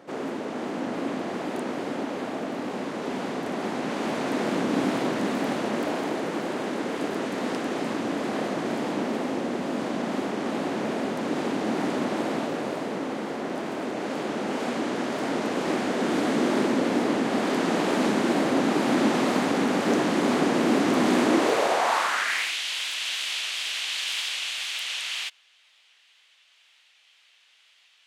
20091129.wind.pines
Strong wind (a gale, actually) passing through the leaves of a pine tree, and occasional raindrops. The tough leaves of this montane Pine species (Pinus pinaster) make a nearly solid noise, quite wild... Different of the soft murmur I most often record at warm sites by the sea (umbrella pines). This was registered near Puerto (Pass) del Boyar (Grazalema, S Spain) using a pair of Shure WL183 - with DIY windscreens - a Fel preamp and an Edirol R09 recorder
storm, tree, spain, pine, forest, wind, nature, field-recording